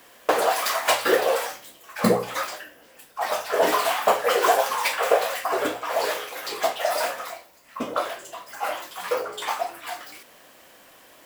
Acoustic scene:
restroom